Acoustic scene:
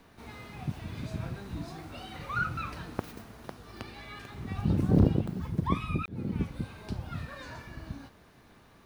park